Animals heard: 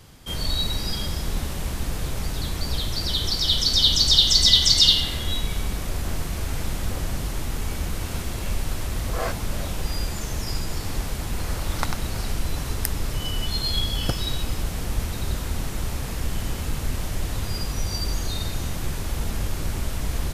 Hermit Thrush, Ovenbird